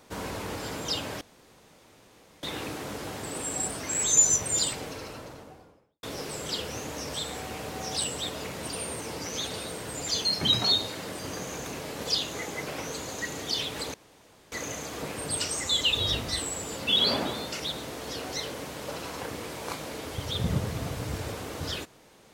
Blackbird possibly
I didn't see which bird this was as I was recording a video and kept the clip for this audio. I have cut the volume of a passing car. The bird singing maybe a blackbird, possibly blue tit, robin comes to mind or a starling which do imitate other birds.
off-video, March, morning, rural-garden, field-recording, South-Yorkshire